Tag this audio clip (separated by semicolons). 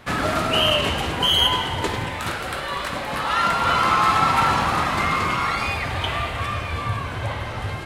cheering; clapping; crowd; netball; stadium